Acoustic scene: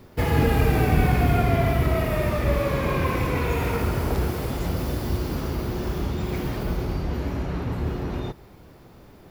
subway station